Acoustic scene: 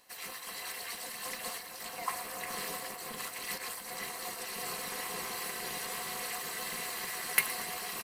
kitchen